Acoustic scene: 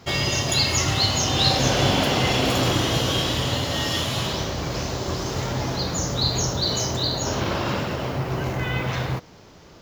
residential area